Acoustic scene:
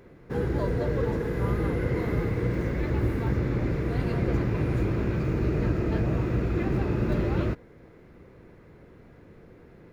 subway